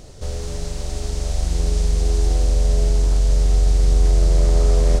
The sound of two Eurocopter EC 155 B1 helicopters, flying by very close to each other, just a few hundred meters away, from where my recorder was placed. The Doppler effect is quite easy to hear in this recording. You can also hear the wind blowing in the trees.
Recorded with a TSM PR1 portable digital recorder, with external stereo microphones. Edited in Audacity 1.3.5-beta on ubuntu 8.04.2 linux.
ec, trees, wind, helicopter, backgroundnoise, flying, fly-over, eurocopter, 155, air, windy, b1